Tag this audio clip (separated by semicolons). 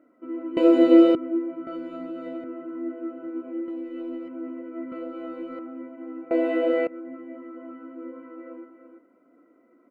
lonely; drone; beautiful; sad; ambient; evolving; smooth; dreamy